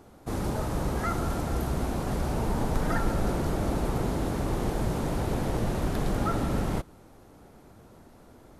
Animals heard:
Canada Goose